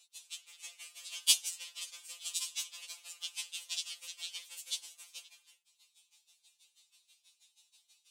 Garagedeur-Electrisch2
Garage deur electrisch door electric
deur, door, electric, electrisch